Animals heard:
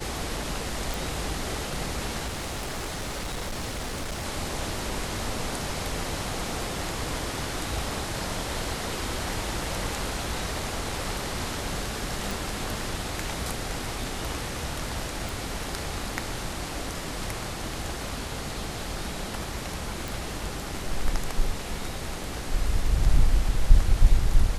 Eastern Wood-Pewee